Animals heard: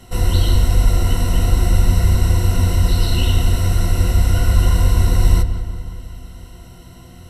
Red Crossbill, Red-eyed Vireo, Wild Turkey